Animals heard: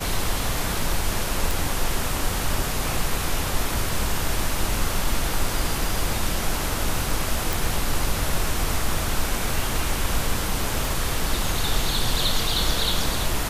Black-throated Green Warbler, Blackburnian Warbler, Ovenbird